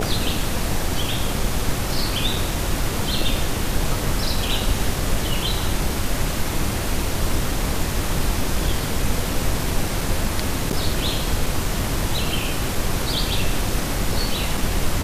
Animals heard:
Red-eyed Vireo